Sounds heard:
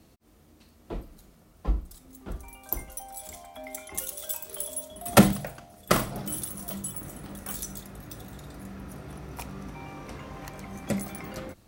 footsteps, keychain, phone ringing, window open close